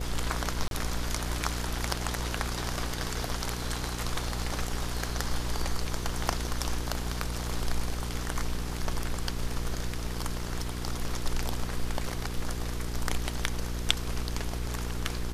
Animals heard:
Winter Wren